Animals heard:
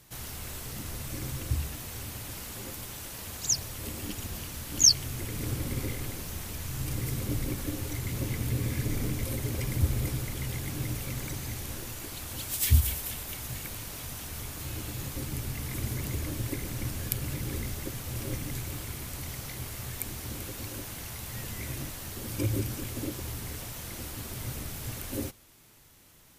Western Yellow Wagtail